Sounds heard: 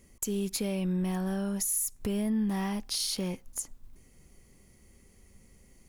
female speech and woman speaking, speech, human voice